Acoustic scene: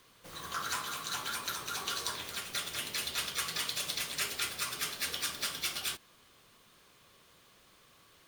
restroom